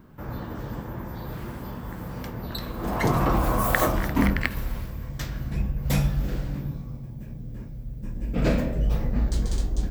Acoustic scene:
elevator